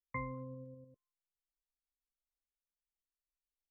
sine thunderbird
This Sound is a Mixture of some Sounds, that i did using only a Sine Wave. I use it as a you-got-mail Sound in Thunderbird.